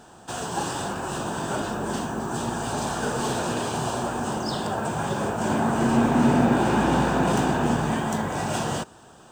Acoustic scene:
residential area